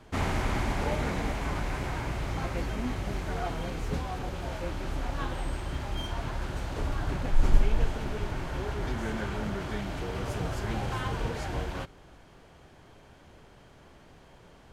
Thailand passenger commuter train open air on board idling in Wongwian Yai train station +long diesel engine revs